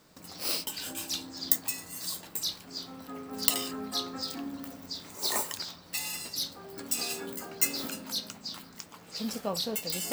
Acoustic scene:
restaurant